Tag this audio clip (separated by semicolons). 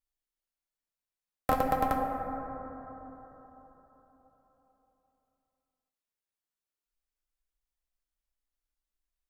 120BPM; ConstructionKit; dance; electro; electronic; loop; rhythmic; synth